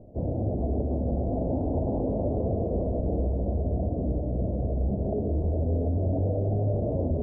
street poeple ambient sound
ambient, people, street